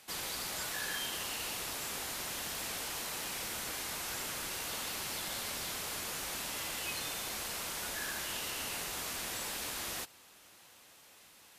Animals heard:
Common Yellowthroat, Hermit Thrush, Red-winged Blackbird